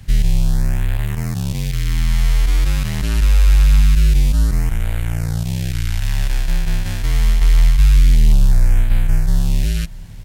8 bars of square bass, flanged, good for a hip hop or d&b bassline.....